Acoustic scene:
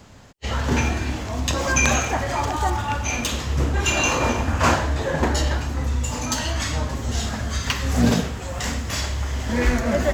crowded indoor